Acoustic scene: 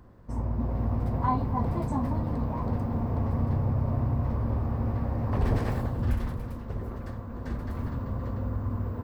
bus